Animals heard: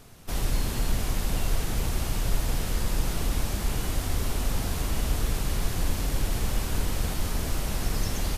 Black-throated Green Warbler, Magnolia Warbler